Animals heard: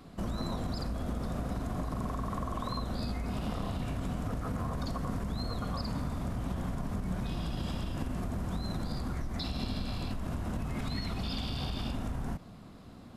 Eastern Phoebe, Red-winged Blackbird